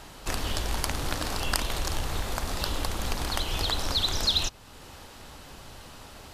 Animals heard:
Ovenbird, Red-eyed Vireo